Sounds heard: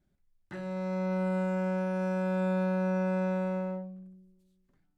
bowed string instrument, musical instrument, music